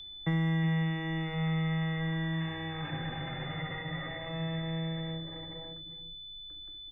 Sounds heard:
bowed string instrument, musical instrument, music